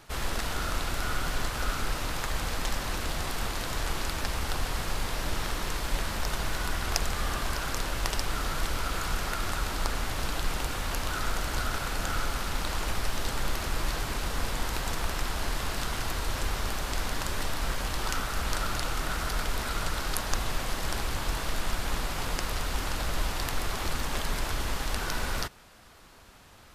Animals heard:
American Crow